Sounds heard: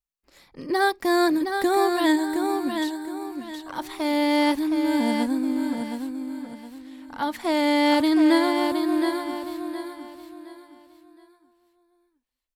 female singing, singing, human voice